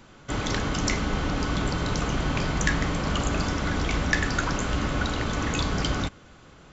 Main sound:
pump